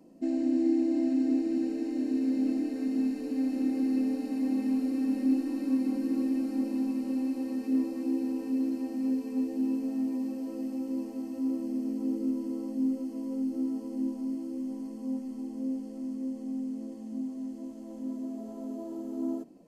An ethereal sound made by processing female singing. Recording chain - Rode NT1-A (mic) - Sound Devices MixPre (preamp)
choir, vocal, synthetic-atmospheres, floating, female, ethereal, blurred, atmospheric, emotion, experimental, voice